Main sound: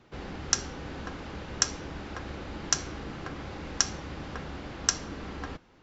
valve